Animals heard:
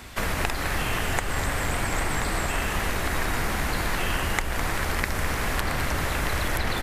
Black-and-white Warbler, Ovenbird, Scarlet Tanager